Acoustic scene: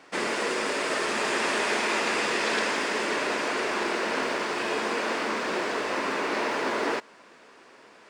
street